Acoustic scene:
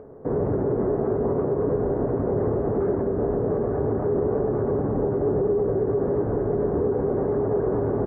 elevator